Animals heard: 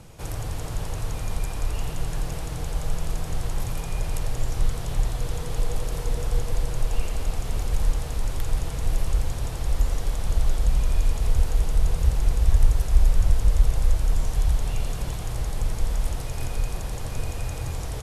Blue Jay, Great Crested Flycatcher